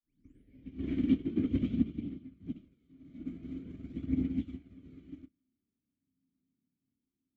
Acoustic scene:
bus